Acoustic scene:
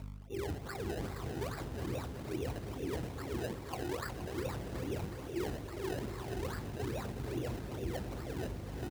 park